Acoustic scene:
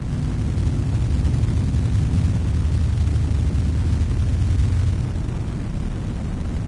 bus